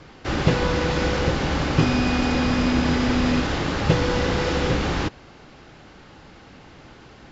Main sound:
slide rail